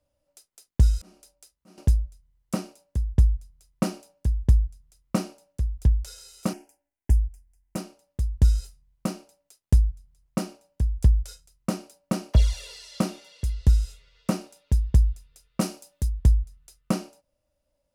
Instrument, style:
drum kit, rock